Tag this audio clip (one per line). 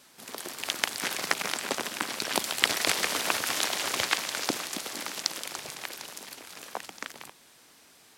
rubble
fall
rock